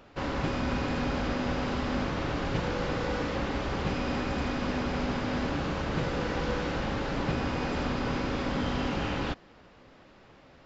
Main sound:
slide rail